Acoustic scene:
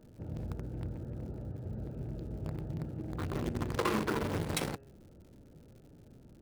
elevator